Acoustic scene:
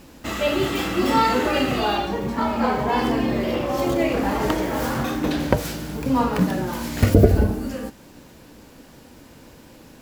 cafe